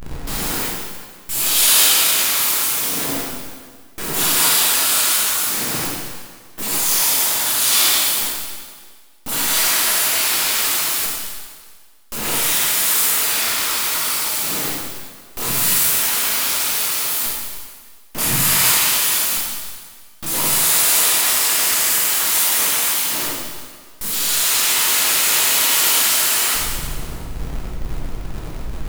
Throwing a wet tea-towel on top of a +200C electric hotplate causing it to instantly steam and hiss. The recording has been cleaned and normalized.
burn, burning, crackle, fire, hiss, smoke, spark, steam, texture